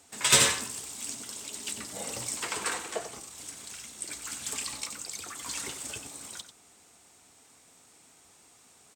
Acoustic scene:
kitchen